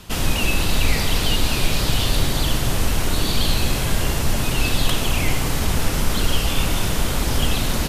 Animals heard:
American Robin, Eastern Wood pewee, Ovenbird, Red-eyed Vireo